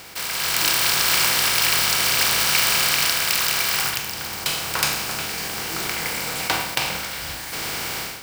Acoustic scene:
restroom